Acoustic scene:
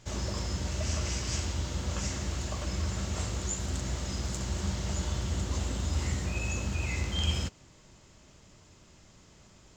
park